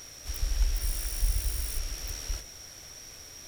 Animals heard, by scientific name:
Conocephalus brevipennis